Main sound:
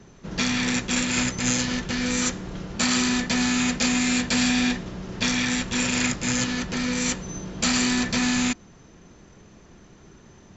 slide rail